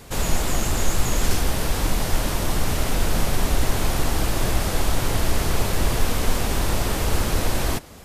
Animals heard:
Black-and-white Warbler